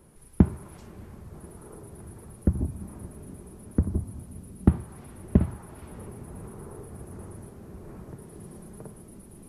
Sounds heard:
fireworks, explosion